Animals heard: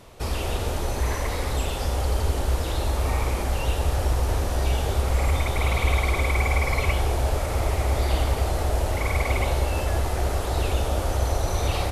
Red-eyed Vireo, Song Sparrow, Wood Thrush